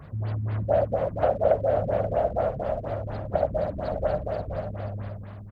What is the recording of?
Under a bridge on the A20 autobahn near Neubrandenburg in Mecklenburg-Vorpommern (Mecklenburg-Western Pomerania). You hear cars passing by, heard as bumping sounds. Swallows are audible, who build their nests on the abutments. Recorded with an Olympus LS-11.